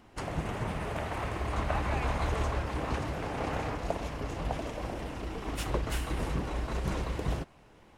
river barge or big truck machinery pass by close metal hit link up
pass, truck, machinery, barge, river